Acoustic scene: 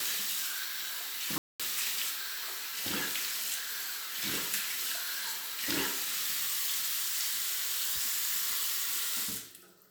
restroom